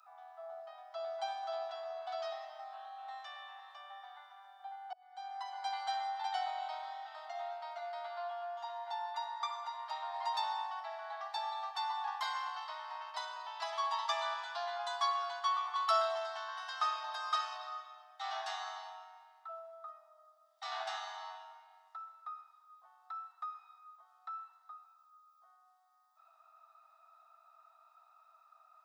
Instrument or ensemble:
solo piano